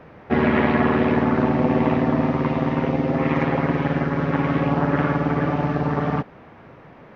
Unedited field recordings of a light aircraft flying overhead in clear and calm conditions, evocative of summer days. Recorded using the video function of my Panasonic Lumix camera and extracted with AoA Audio Extractor.